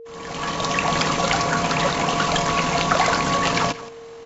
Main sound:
pump